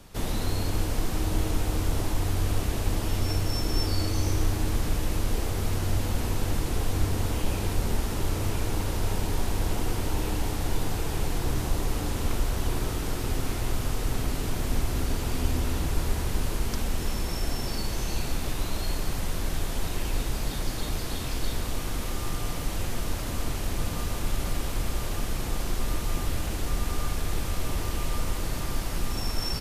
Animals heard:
Black-throated Green Warbler, Eastern Wood pewee, Ovenbird